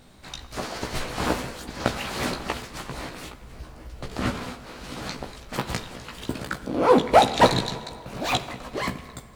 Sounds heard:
zipper (clothing), domestic sounds and home sounds